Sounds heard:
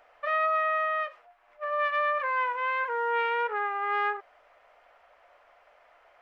trumpet, brass instrument, musical instrument, music